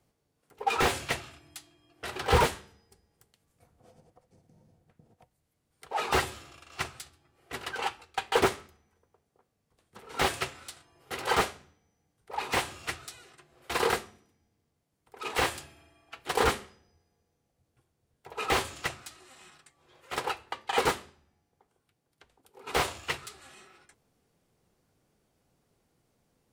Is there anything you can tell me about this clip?
Old Electric Stove, Oven Door Open and Close, Slight Distance
Sounds recorded from an old electric stove, metal hinges, door and switches.
household, sound-effect, oven, door, stove, kitchen, fx, house, cooking, cook, sfx, metal, switch